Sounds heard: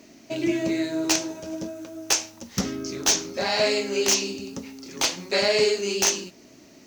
acoustic guitar, human voice, guitar, plucked string instrument, musical instrument, music